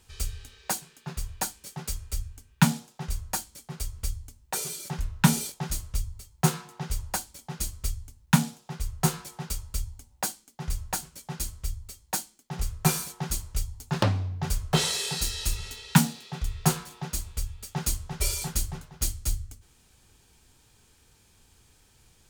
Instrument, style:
drum kit, middleeastern